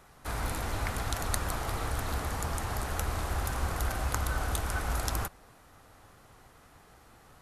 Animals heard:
Canada Goose